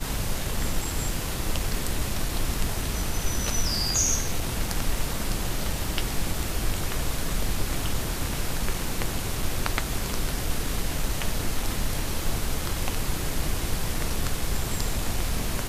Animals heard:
Black-throated Green Warbler, Golden-crowned Kinglet